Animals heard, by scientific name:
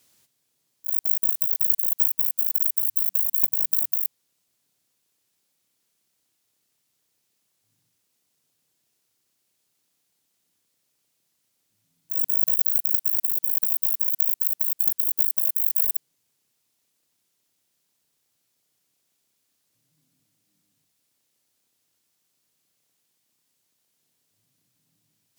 Bicolorana bicolor